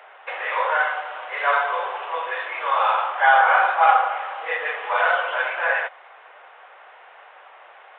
sennheiser 416 fostex fr2
maybe highpass -18dB/8ª @100Hz
bus station